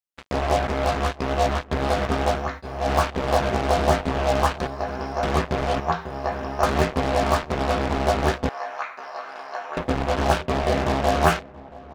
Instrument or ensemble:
didgeridoo